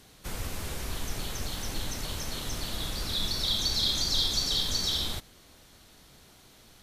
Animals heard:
Ovenbird